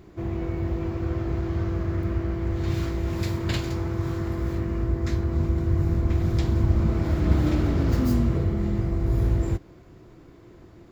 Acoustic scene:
bus